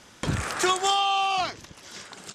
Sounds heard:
shout, human voice